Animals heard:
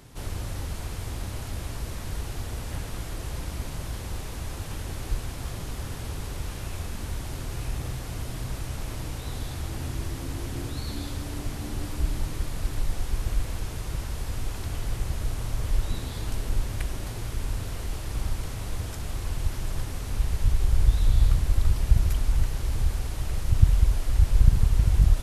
Eastern Phoebe